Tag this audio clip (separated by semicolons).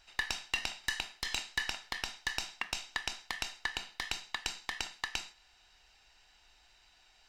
130-bpm; acoustic; ambient; beam; beat; beats; board; bottle; break; breakbeat; cleaner; container; dance; drum; drum-loop; drums; fast; food; funky; garbage; groovy; hard; hoover; improvised; industrial; loop; loops; lumber; metal; music